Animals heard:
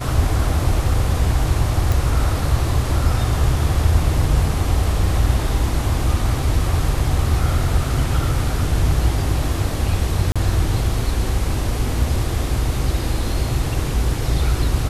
American Crow, American Goldfinch